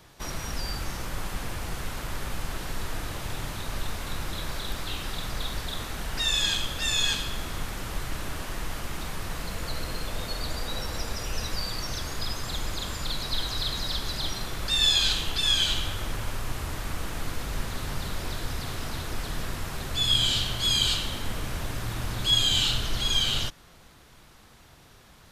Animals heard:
Blue Jay, Ovenbird, Winter Wren